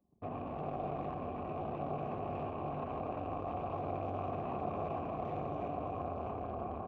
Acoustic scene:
elevator